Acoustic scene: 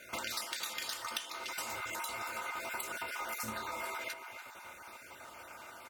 restroom